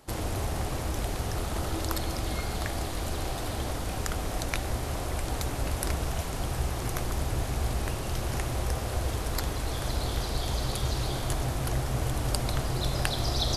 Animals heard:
Ovenbird